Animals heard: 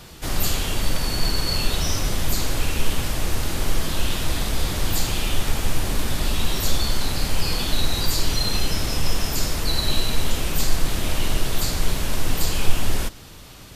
Black-throated Green Warbler, Eastern Chipmunk, Ovenbird, Red-eyed Vireo, Winter Wren